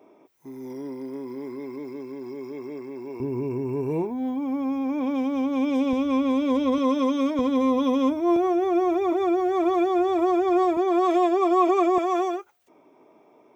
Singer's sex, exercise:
male, long tones